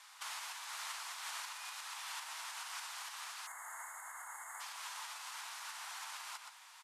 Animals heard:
Hermit Thrush